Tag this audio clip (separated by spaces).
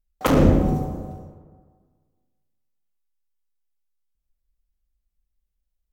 hydraulic machine machinery mech pneumatic robot